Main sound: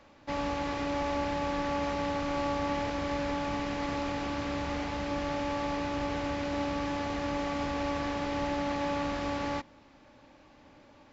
fan